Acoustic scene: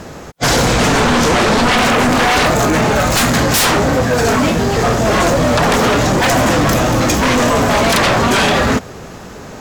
restaurant